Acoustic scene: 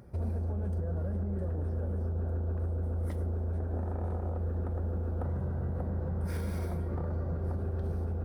car